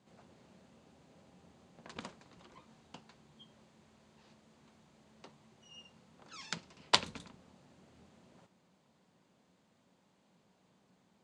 hollow wood door open then close
this is my bedroom door opening and then closeting. it was recorded with a sennheiser e835 dynamic microphone, and a behringer tube ultragain mic100 preamp.
close-door, door, wood, wood-door